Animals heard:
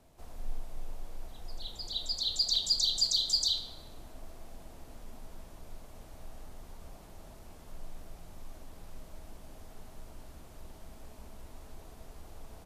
Ovenbird